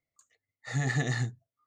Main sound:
laughter